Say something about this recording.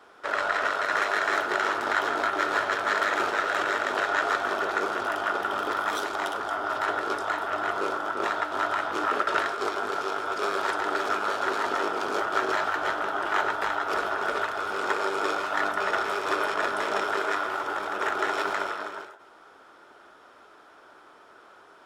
Squeezer Braun sound recorded with Sennheiser MKH 416 and Zoom F8 as recorder.